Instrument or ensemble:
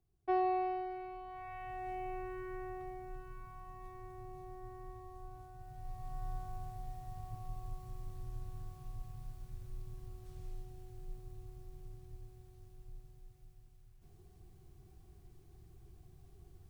grand piano